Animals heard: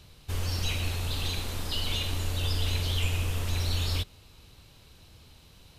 American Robin, Red-eyed Vireo